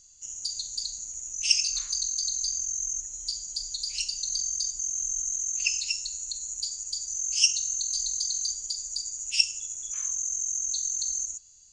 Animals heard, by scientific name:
Dendropsophus minutus, Dendropsophus nanus, Scinax fuscovarius